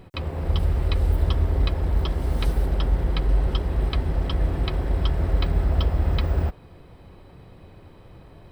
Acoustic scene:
car